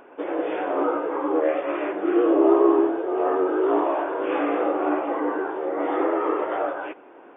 I made this using a crowd talking file and edited it on Wavepad.